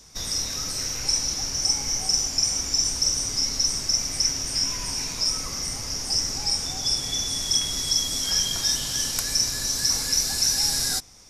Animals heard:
Amazonian Grosbeak, Buff-breasted Wren, Hauxwell's Thrush, Olivaceous Woodcreeper, Plain-winged Antshrike, Ruddy Pigeon, Screaming Piha